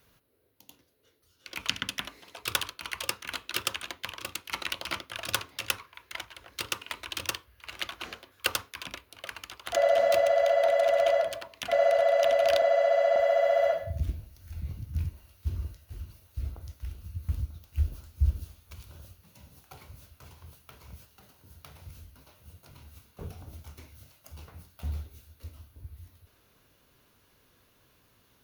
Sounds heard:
bell ringing, footsteps, keyboard typing